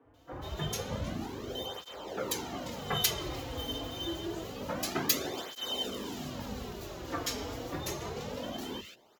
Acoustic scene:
subway station